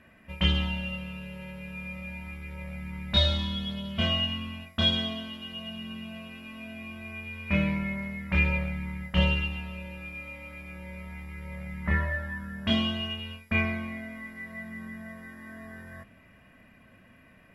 hauptteil fx2
harmonies with fx for sampling.
an1-x, freehand, played, syntheline, yamaha